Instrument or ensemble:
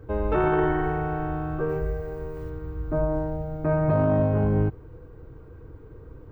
solo piano